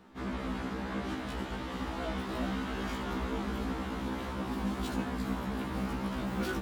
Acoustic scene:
residential area